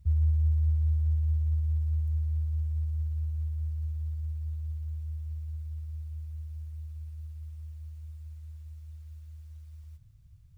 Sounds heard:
piano, keyboard (musical), musical instrument, music